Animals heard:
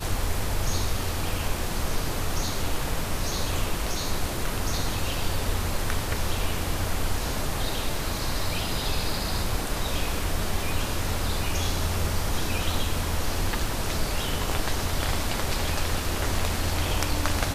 Least Flycatcher, Pine Warbler, Red-eyed Vireo